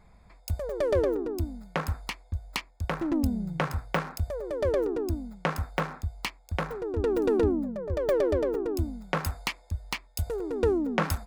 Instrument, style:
drum kit, latin